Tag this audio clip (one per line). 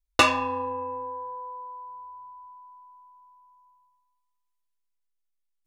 percussive
iron
clang
hit
metallic
tube
metal
work
ting
steel
pipe
percussion
industrial